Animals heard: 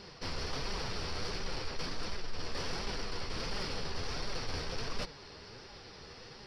Cedar Waxwing